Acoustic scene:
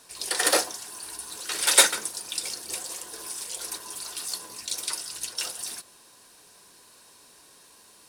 kitchen